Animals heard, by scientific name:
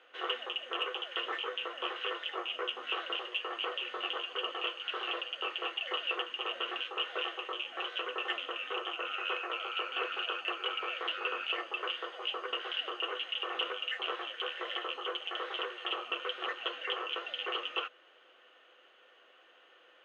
Boana bischoffi, Boana faber, Dendropsophus nahdereri, Physalaemus cuvieri, Scinax perereca, Sphaenorhynchus surdus